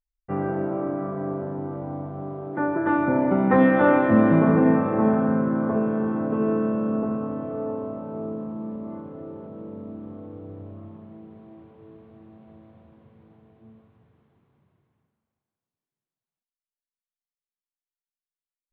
lonely-dance-riff2
movie, cinematic, sad, dane, lonely, film